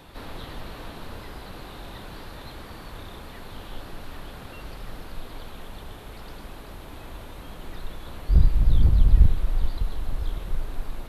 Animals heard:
Eurasian Skylark